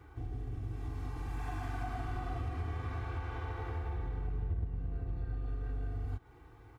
Wind space nebula
Harsh Atonal harmonic wind texture, created by banks of bandpass and peak/notch resonant noise filters randomly flowing up and down. Created in Max/Msp and mastered in Logic 7 Pro.
wind, competition, nebula, space